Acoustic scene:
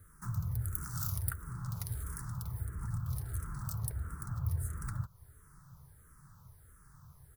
car